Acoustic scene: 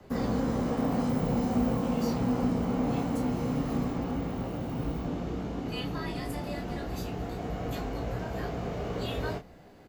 subway